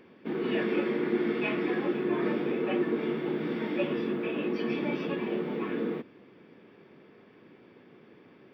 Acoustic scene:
subway